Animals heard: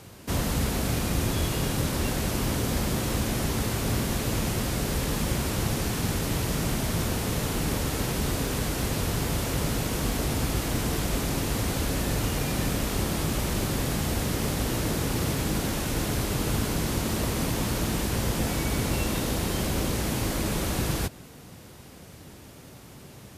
Hermit Thrush